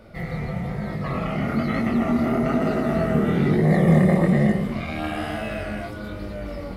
S035 Camels Mono
Camel groans and moans